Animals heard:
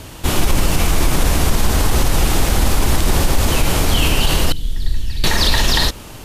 Ovenbird, Scarlet Tanager, Veery, Yellow-bellied Sapsucker